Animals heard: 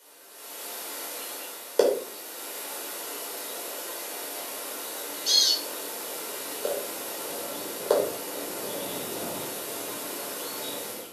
Eurasian Skylark, Hawaii Amakihi